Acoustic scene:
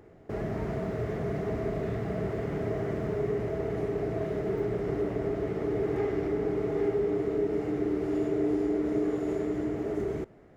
subway